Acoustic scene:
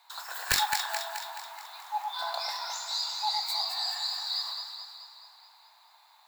park